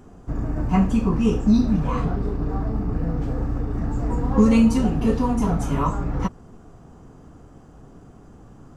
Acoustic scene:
bus